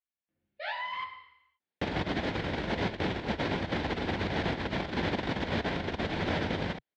high tone scream
666moviescreams, crazy, scream, terror